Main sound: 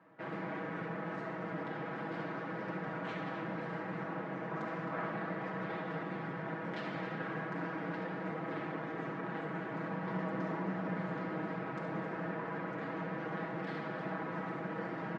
drip